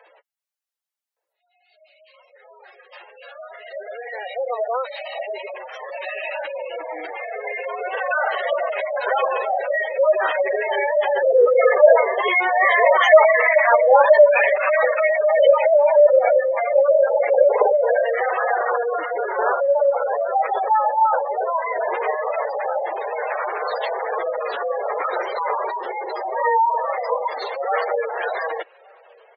Recorded while walking through a crowded street market, I pass by a number of noisy stalls and finally run into a strident political message blared from a bullhorn.